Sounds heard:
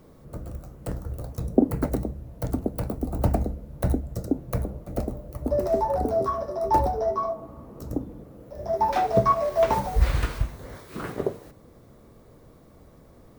footsteps, keyboard typing, phone ringing